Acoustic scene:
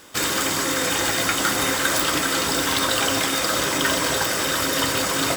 restroom